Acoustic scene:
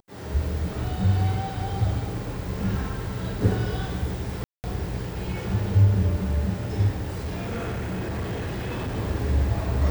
cafe